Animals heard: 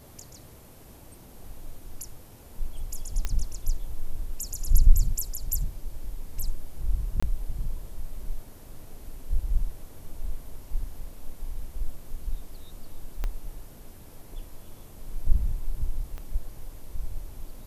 Rock Wren, White-crowned Sparrow